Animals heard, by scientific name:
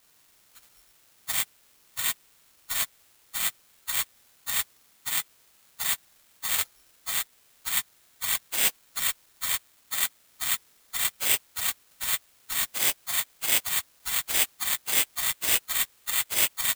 Ephippiger diurnus